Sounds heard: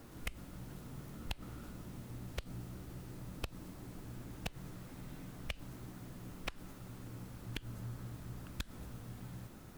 hands